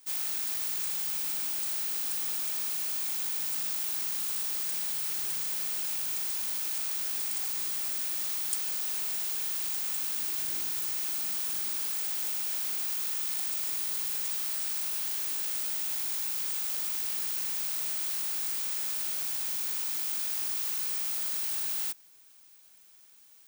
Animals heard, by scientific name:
Isophya modestior